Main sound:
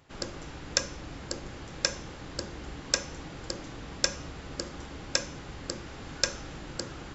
valve